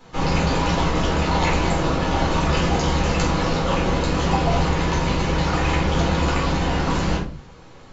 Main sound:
pump